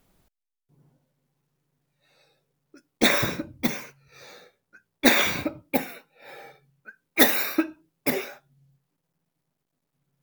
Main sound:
cough